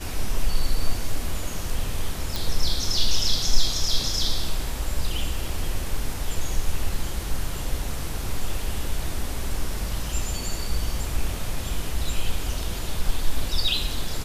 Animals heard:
Black-capped Chickadee, Black-throated Green Warbler, Ovenbird, Red-eyed Vireo